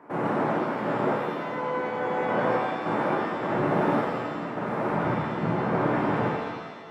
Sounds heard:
traffic noise and roadway noise, vehicle horn and car horn and honking, car, motor vehicle (road), vehicle, alarm